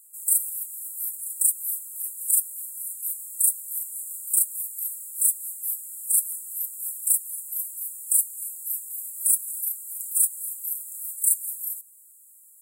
Ambient Wild Track - Cricket Chorus
A stereo recording of a cricket chorus in a field. Recorded during the late hours of the night.
night, chorus, track, crickets, ambience, wild